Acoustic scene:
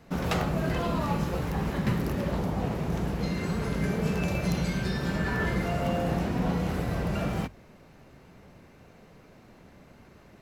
subway station